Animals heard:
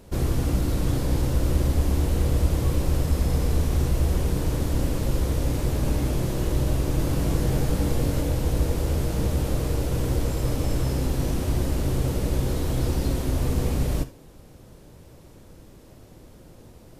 Black-throated Green Warbler, Magnolia Warbler